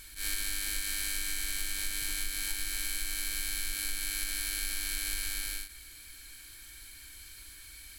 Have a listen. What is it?
Buzzing, Electric Lamp, A
Audio of an electric lamp bulb buzzing away. The recorder was held approximately 5cm away from the bulb. I have applied some EQ on the low end as I had to amplify this quite substantially for it to be audible.
An example of how you might credit is by putting this in the description/credits:
The sound was recorded using a "H6 (XY) Zoom recorder" on 11th January 2018.
bulb, buzz, buzzing, electric